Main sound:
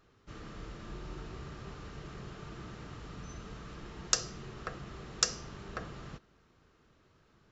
valve